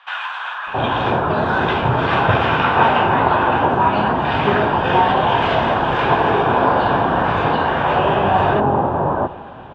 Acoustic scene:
residential area